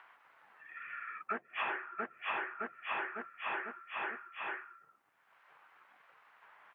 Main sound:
sneeze